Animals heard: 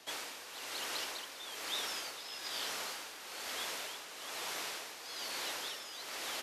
Eurasian Skylark, Hawaii Amakihi